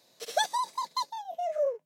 monstro feito por humano - human voice
monstrinho, monstro, bichao, bicho, bichinho, monstrao, monster